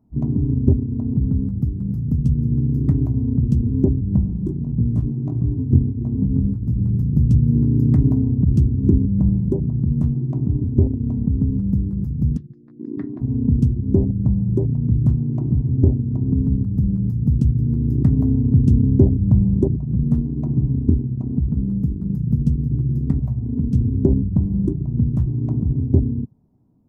04 pollie soft
this is one from when i first got into digital music.
i "penciled" in midi graphs, and manipulated other samples from a buddies sound bank, thus creating... Pollie Soft.
i love the mumbling bass rhythms in the background under the subtle jazz hits, maybe?
loop, midi, original, piano, sample, soft